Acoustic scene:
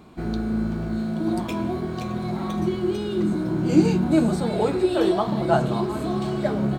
restaurant